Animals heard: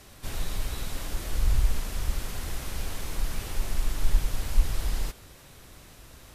Mountain Chickadee